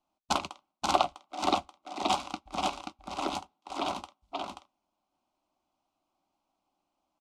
GASP Footsteps Crunchy
Sound FX for an actor moving on outdoor terrain.
Environment, Footsteps, FX, NPC